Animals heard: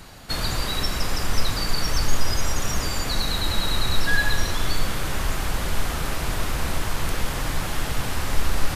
Blue Jay, Winter Wren